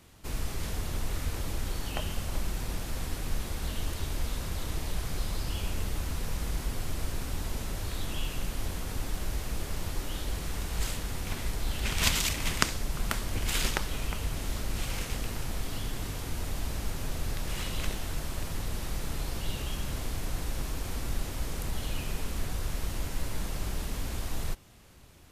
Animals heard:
Ovenbird, Red-eyed Vireo